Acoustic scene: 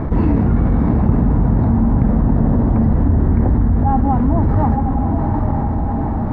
residential area